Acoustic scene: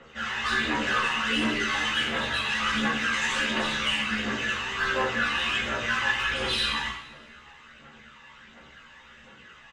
bus